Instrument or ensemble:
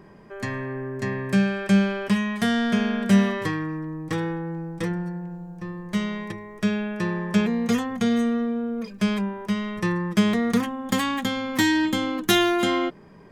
acoustic guitar